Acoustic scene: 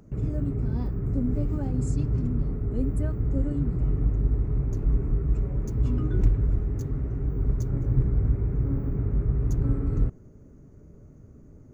car